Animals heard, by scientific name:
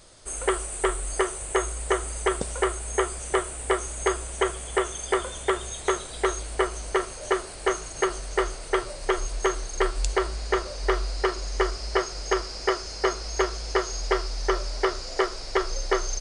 Boana faber